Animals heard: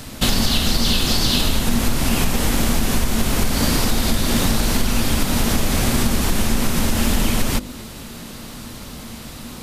Eastern Wood pewee, Ovenbird, Pine Warbler